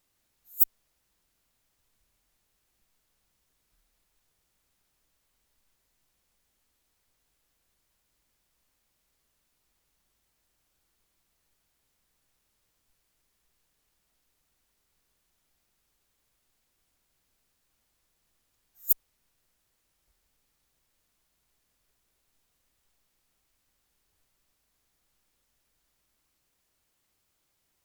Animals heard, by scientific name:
Poecilimon affinis